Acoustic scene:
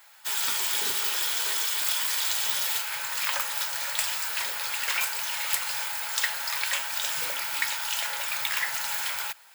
restroom